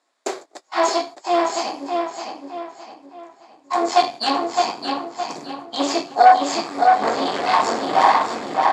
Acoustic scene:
elevator